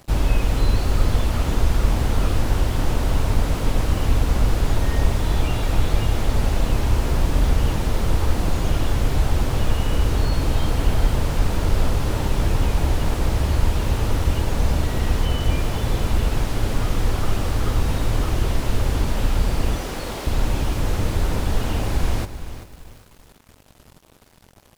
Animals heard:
Black-capped Chickadee, Hermit Thrush